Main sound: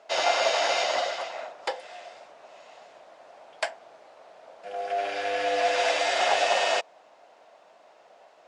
washing machine